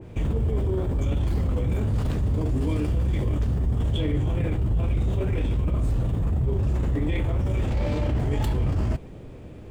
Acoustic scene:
crowded indoor